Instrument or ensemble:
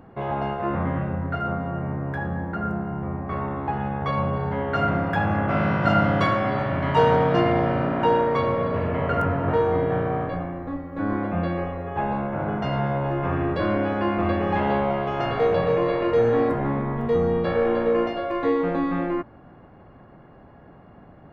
solo piano